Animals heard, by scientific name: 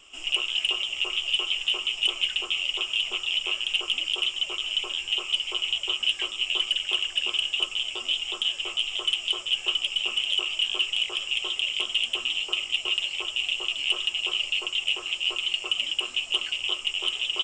Boana faber, Leptodactylus latrans, Physalaemus cuvieri, Sphaenorhynchus surdus